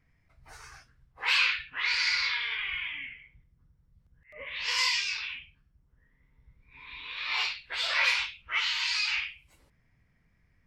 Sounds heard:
cat, domestic animals and pets, animal